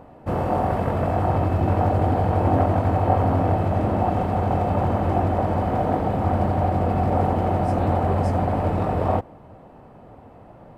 Small Aircraft Katana DV20 - inside
Inside Light Aircraft. Taking seats, starting engine, short flight, engine off. Recorded with Tascam DR-40
Aircraft, Engine, Flight, Rotax, Sound